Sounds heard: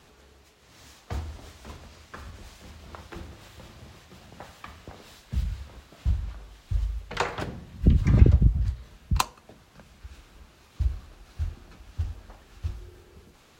door open close, footsteps, light switch